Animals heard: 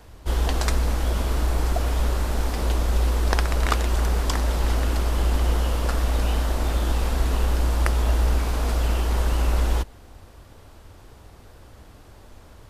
Scarlet Tanager